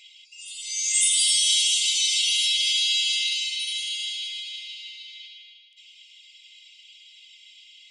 Fantasy SFX 005
high sparkly sound like fairy dust...
fairy, spell, airy, sparkle, chimes, downwards, magic